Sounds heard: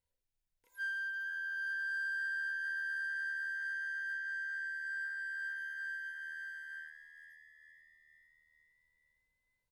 wind instrument and woodwind instrument, musical instrument, music